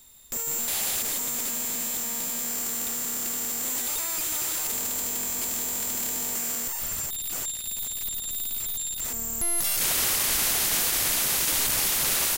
Raw import of a non-audio binary file made with Audacity in Ubuntu Studio
electronic, random, harsh, binary, computer, file, extreme, raw, glitch, glitchy, noise, distortion, data, glitches, loud, digital